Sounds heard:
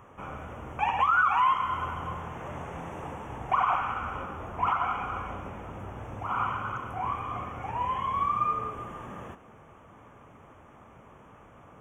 motor vehicle (road), siren, vehicle, alarm